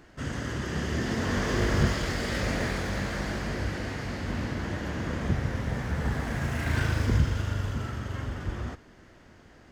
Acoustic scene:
street